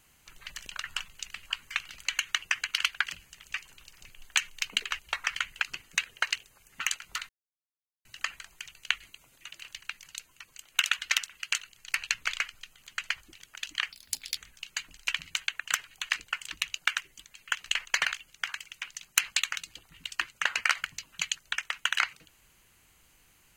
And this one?
Hydrophone at boatramp 2
The sound of marine snapping shrimp in the ocean at an Australian boat-ramp. This uses a home made hydrophone, see comments.
boat-ramp, crackle, field-recording, hydrophone, marine, snapping-shrimp, stereo, underwater